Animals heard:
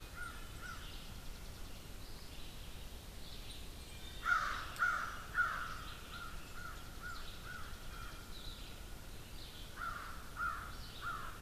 American Crow, Black-capped Chickadee, Chipping Sparrow, Red-eyed Vireo, Wood Thrush